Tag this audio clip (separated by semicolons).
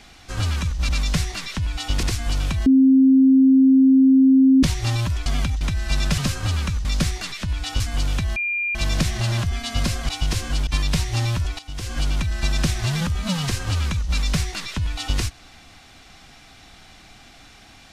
Background; battle; Boss; fight; Game; Gaming; level; music; Pixel; Retro; Soundtrack